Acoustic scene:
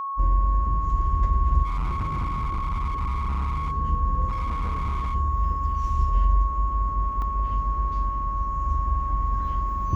bus